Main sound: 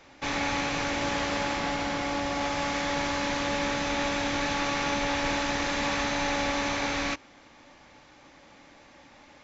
fan